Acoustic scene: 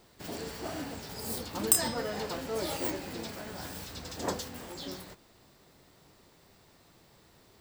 restaurant